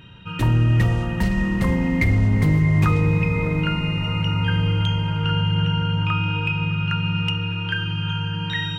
"After the flu" is soothing, mellow, and full of emotion. It is suitable for use as music background in a film, in a podcast that calls for a peaceful, pleasant and emotive atmosphere, or as a stand-alone instrumental track. The music is really gentle and comforting to listen to, which is ideal for relaxation.
Thank you for listening.
You can find me on on:
Thank you for your cooperation.
Take care and enjoy this compositions!